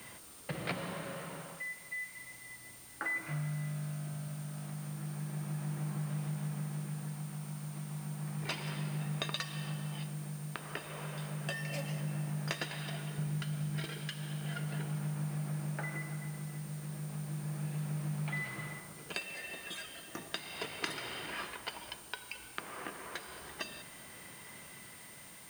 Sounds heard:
cutlery dishes, microwave